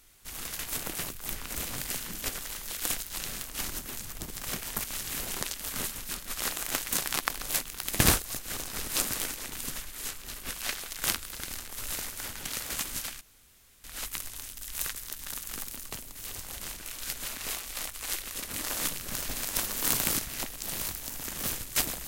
Bubble Wrap Crinkle Close
Ambient crinkling bubble wrap, close to the mic. Stereo Tascam DR-05